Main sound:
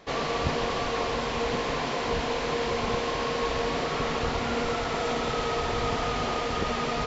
fan